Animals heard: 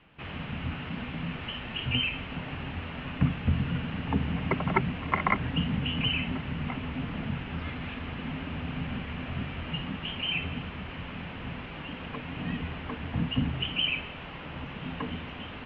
Common Bulbul